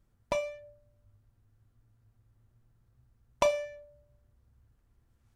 A half-filled metal thermos being struck.
idiophone, hit, tap, struck, metal, percussion, ring, ping, foley